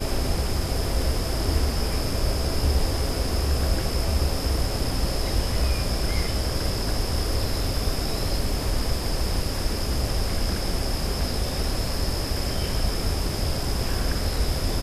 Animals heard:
Blue Jay